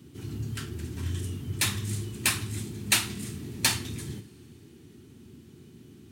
Cleaning up the bottles then plinking some soda cans from 30 feet away with bb's recorded with a Samson USB microphone direct to cool edit on the laptop.
air, aluminim, bb, can, glass, gun, plinking, purcussion, rifle, tin, ting